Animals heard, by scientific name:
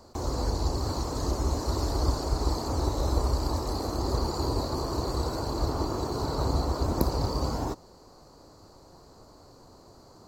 Nemobius sylvestris